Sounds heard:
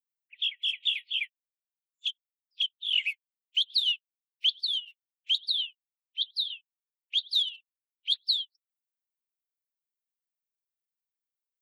bird vocalization and bird call and bird song, bird, wild animals, animal